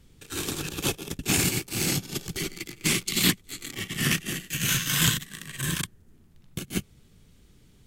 Stone scratching over rock (close up), H6
Two sandstones scratching slowly on each other.
Recorded in a german region named "sächsische Schweiz" on a
I used the XYH-6 mic.
close-up, concrete, grinding, rock, sandstone, scraping, scratch, stone